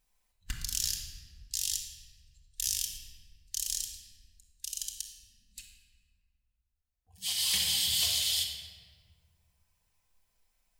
A clockwork Stegasaurus toy being wound with a key and walking across a desk.
clockwork, desk, mechanical-toy, mechanism, stegasaurus, toy, walk, wind, wind-up